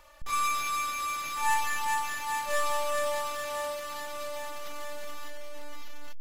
Starry Night
Sounds from a small flash game that I made sounds for.